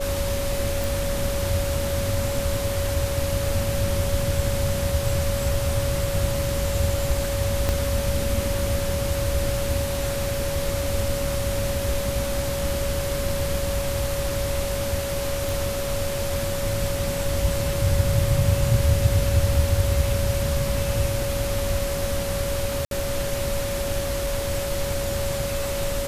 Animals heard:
Golden-crowned Kinglet, Red-breasted Nuthatch